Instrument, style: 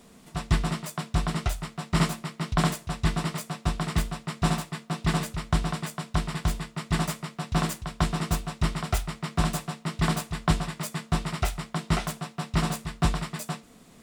drum kit, latin